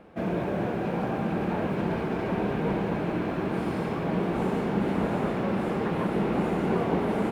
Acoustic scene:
subway